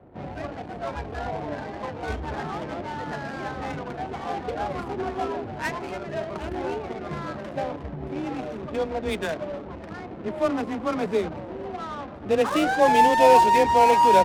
domingo familiar por la educacion 05 - los hijos de mafalda
somos los hijos de mafalda
la palomilla informativa del pueblo desorganizado
y distribucion gratuita